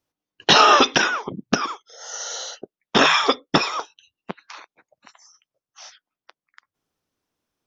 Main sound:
cough